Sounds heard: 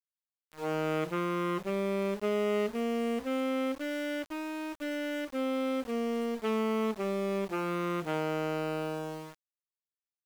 wind instrument and woodwind instrument, musical instrument, music